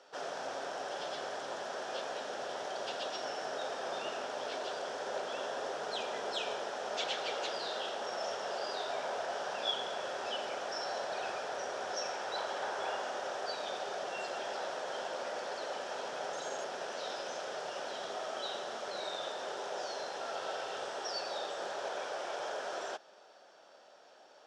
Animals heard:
Baltimore Oriole, Gray Catbird, Red-winged Blackbird